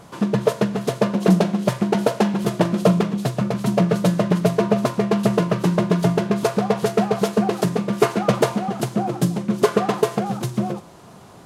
Africa Pavillion Drum Jam
Recording of a rather hot impromptu African drum jam made at the Africa Pavillion, World Expo, Shanghai China.
Sony PCM-D50